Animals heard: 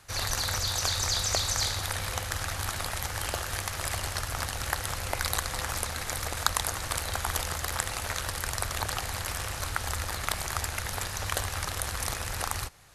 Ovenbird